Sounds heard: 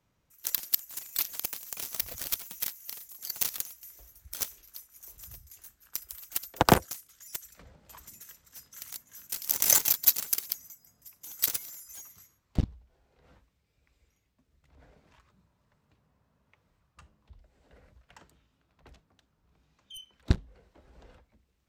keychain, window open close